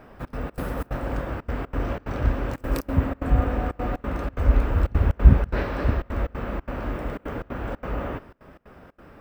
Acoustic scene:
residential area